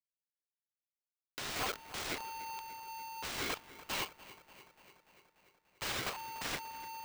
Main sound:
cough